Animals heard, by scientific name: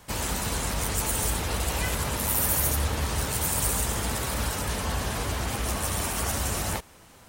Chorthippus mollis